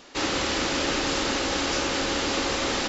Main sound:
valve